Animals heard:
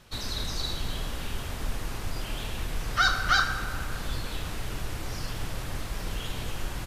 American Crow, Ovenbird, Red-eyed Vireo